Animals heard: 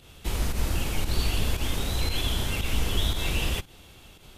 Eastern Wood pewee, Red-breasted Nuthatch, Red-eyed Vireo, Scarlet Tanager